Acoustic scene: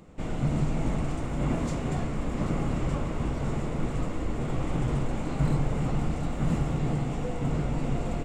subway